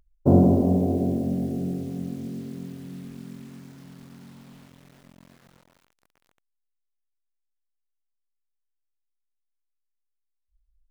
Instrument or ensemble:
timpani